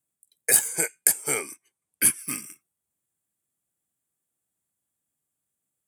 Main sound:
cough